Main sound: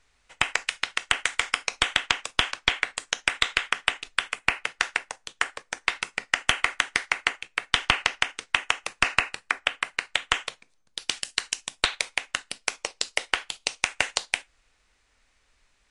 clapping